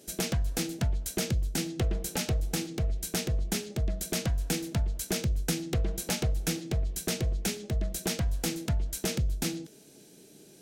Just a groove with some hand-drums in the mix.